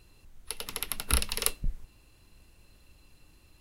Dial Switch - 1
Switches being toggled and pressed in various ways
button, leaver, toggle, dial, controller, switch